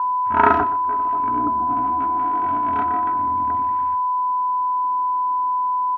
Wood Plank Scraping Close-Mic Long
Scraping a plank. Recorded in Stereo (XY) with Rode NT4 in Zoom H4.
wood, scratch, rubbed, grind, file, rubbing, shuffled, wooden, grinding, scrape, block, squeaky, scraping, plank, squeaking, shuffling, scratching, filing